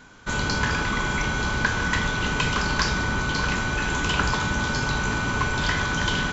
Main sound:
pump